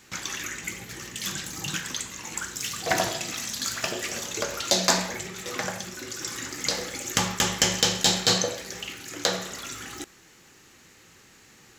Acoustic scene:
restroom